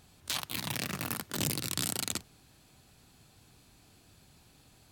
Ripping T Shirt 3
Recording of me ripping a t-shirt.
High-mid frequency and low-mid frequency fabric tearing.
Recorded with an Aston Origin condenser microphone.
Corrective Eq performed.
tear, t-shirt